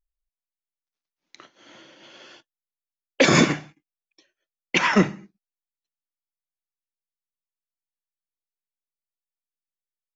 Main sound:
cough